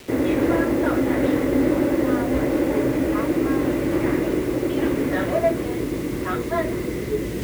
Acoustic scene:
subway